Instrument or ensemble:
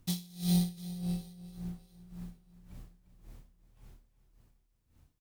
mbira mavembe (gandanga)